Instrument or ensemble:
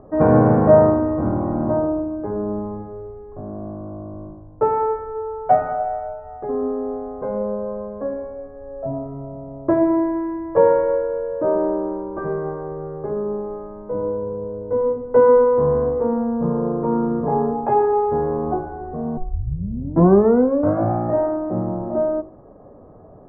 solo piano